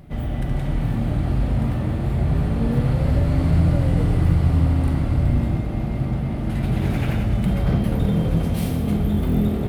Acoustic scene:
bus